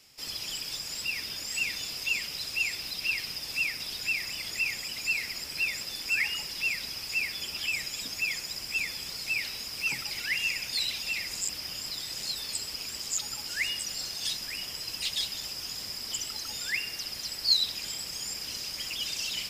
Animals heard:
Black-backed Puffback, Slate-colored Boubou